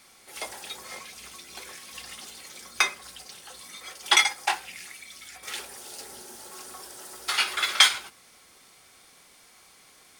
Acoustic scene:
kitchen